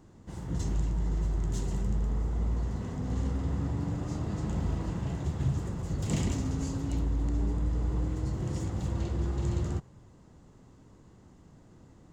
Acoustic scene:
bus